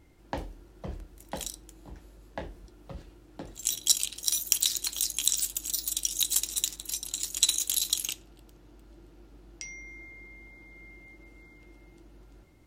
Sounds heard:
footsteps, keychain, phone ringing